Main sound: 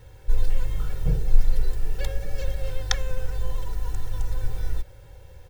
mosquito